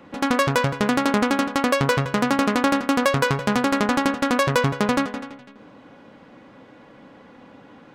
23 ca dnb layers
These are 175 bpm synth layers background music could be brought forward in your mix and used as a synth lead could be used with drum and bass.
background, bass, club, dance, drop, drum, dub-step, edm, effect, electro, electronic, fx, glitch-hop, house, layer, layers, lead, loop, multi, rave, sample, samples, sound, synth, tech, techno, trance